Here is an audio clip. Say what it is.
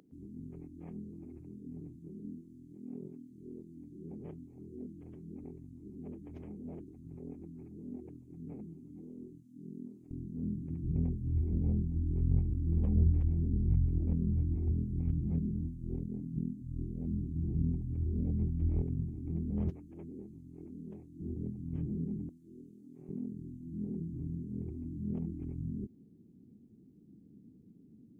Dead Pulse
Eerie pulsating track based off of soundtracks like the ones in Oculus and The Lazarus Effect.